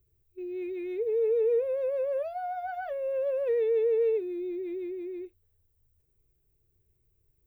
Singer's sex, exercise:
female, arpeggios